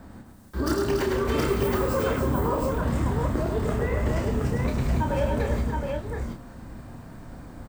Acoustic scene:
park